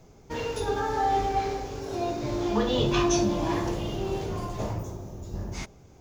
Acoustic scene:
elevator